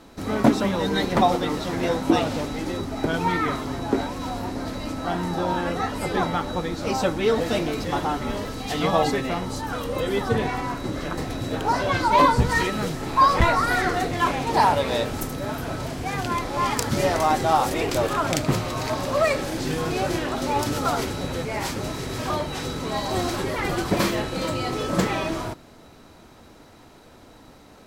McDonalds Restaurant at Counter (UK)
Recorded activity at a UK McDonalds restaurant counter (why not) using a Zoom H2, edited on Cool Edit Pro, 19th July 2014
Ambiance, Public, People